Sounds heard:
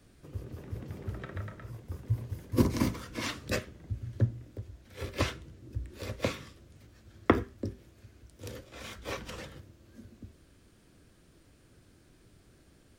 cutlery dishes